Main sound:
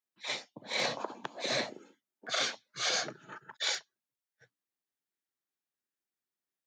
sniff